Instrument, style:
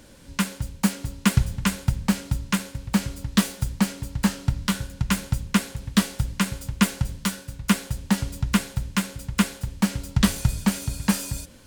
drum kit, punk